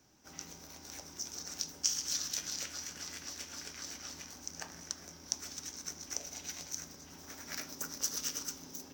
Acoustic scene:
restroom